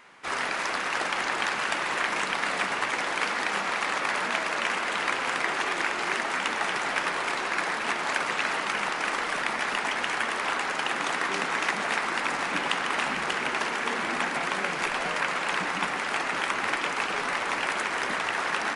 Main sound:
clapping